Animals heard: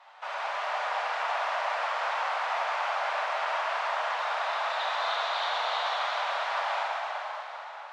Ovenbird